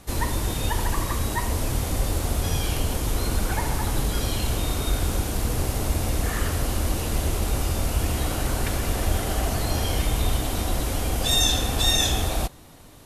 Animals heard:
Blue Jay